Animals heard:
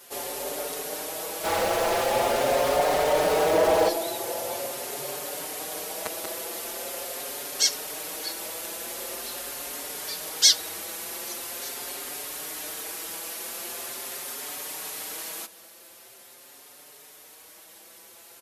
Hawaii Amakihi